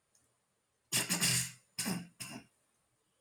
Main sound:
throat clearing